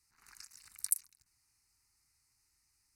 rubber anti stress ball being squished
recorded with Rode NT1a and Sound Devices MixPre6